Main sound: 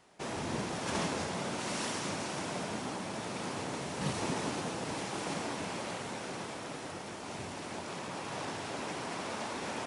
waves